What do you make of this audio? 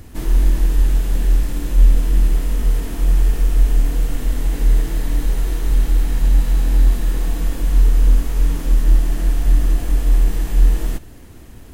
Basically, Creepy Ambience Background without the high pitched noises. I thought it was still pretty spooky.
atmosphere, creepy, scary, tense